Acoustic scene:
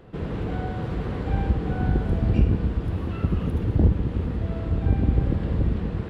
park